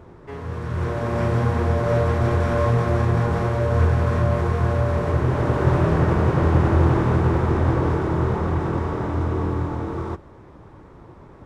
GameOver Dark
Short Game Over Music I just created for my own personal project. Hope it helps someone.
Game, Music